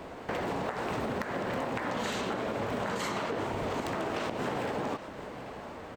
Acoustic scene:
crowded indoor